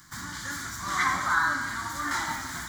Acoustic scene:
subway station